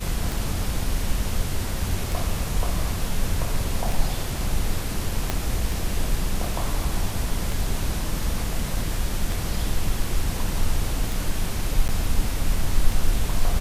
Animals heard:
Yellow-bellied Flycatcher